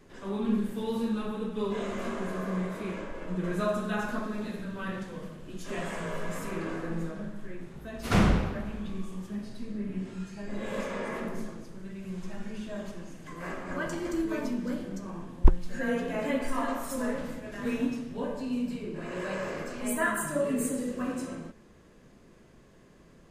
This is a part of a set of 17 recordings that document SoundWalk 2007, an Audio Art Installation in Long Beach, California. Part of the beauty of the SoundWalk was how the sounds from the pieces merged with the sounds of the city: chatter, traffic, etc. This section of the recording features pieces by: Autumn Hays; Adam Overton; Tristan Shone; James N. Orsher; Noah Thomas; Braden Diotte: GirlCharlie & Monica Ryan
sound-installation, sound-art, soundwalk-2007, long-beach